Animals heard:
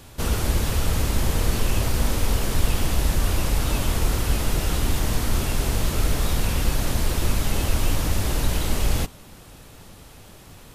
Red-eyed Vireo